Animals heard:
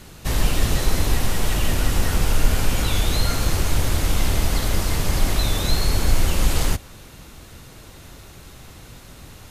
Eastern Wood pewee, Red-eyed Vireo, Unknown